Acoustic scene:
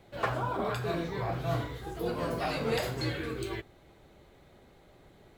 crowded indoor